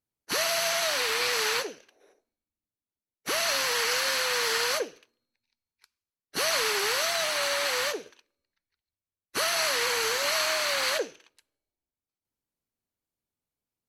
Straight die grinder - Atlas Copco g2412 - Grind 4
Atlas Copco g2412 straight die grinder grinding steel four times.
crafts, pneumatic-tools, 80bpm, motor, pneumatic, tools, work, 4bar, grind, straight-die-grinder, atlas-copco, metalwork, air-pressure, labor